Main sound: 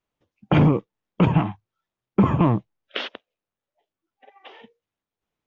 cough